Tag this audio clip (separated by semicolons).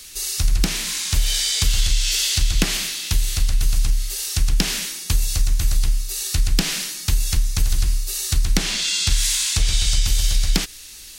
Drum-Set; Compressed; Mastering